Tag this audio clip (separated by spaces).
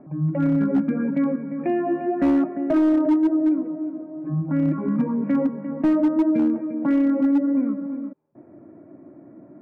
rasta onedrop DuB HiM roots reggae Jungle